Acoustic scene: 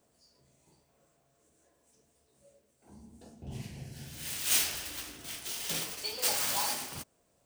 elevator